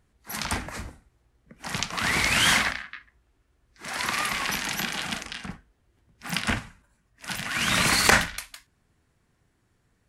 Roller Shade various
Ikea roller shade being pulled down at various lengths and then quickly rolling up. Mono.